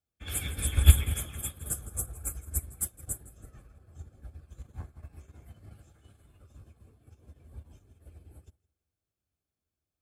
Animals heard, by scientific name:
Yoyetta celis